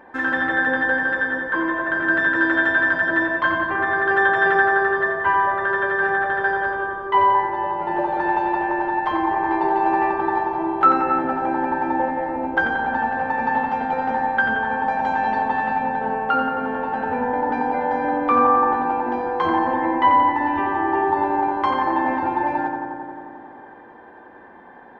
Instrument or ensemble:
solo piano